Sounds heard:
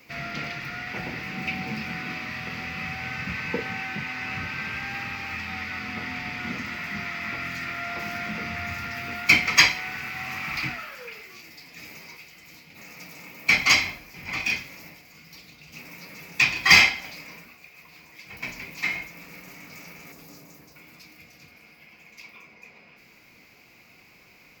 cutlery dishes, running water, vacuum cleaner